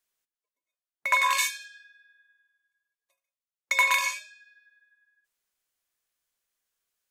metallic object falling stone floor
Recorded with a zoom H6 with an XY stereo mike
Metallical thermos falling on a hard floor outside repeatdly.